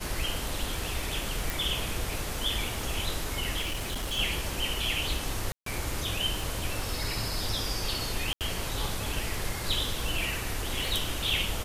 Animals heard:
American Robin, Orange-crowned Warbler, Western Tanager